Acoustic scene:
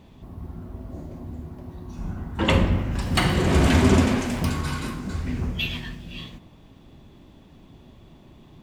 elevator